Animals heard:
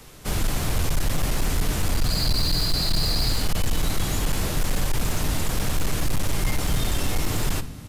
Hermit Thrush, Pine Warbler